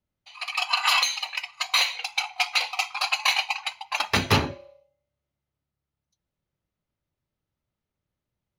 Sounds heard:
cutlery dishes